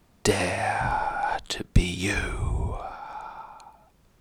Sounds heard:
whispering, human voice